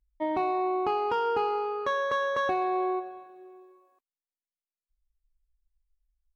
Game Over
Game, Over